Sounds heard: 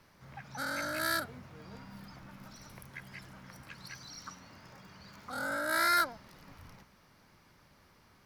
fowl, livestock and farm animals and working animals, animal